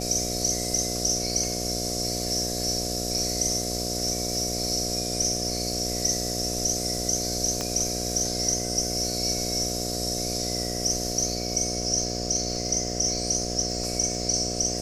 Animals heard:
Buff-throated Woodcreeper, Gray-fronted Dove, Hauxwell's Thrush, Long-billed Woodcreeper